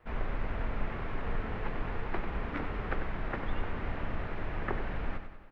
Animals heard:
Japanese Bush Warbler